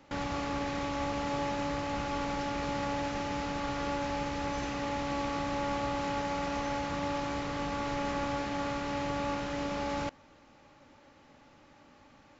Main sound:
fan